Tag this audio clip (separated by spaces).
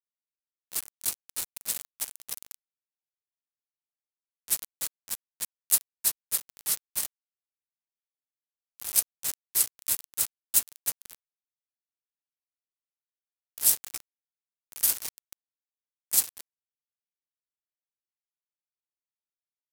santa shake christmas music bells clause claus